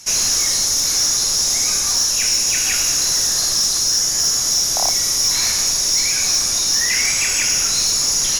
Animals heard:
Buff-breasted Wren, Hauxwell's Thrush